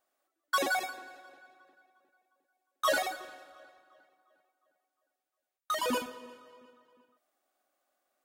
This is pack is comprised of short sound FX with an "old school" touch. I was trying to create some fx, but it turned out this pack sounds too cheerful for my project. Maybe you could find some sound of your interest in it.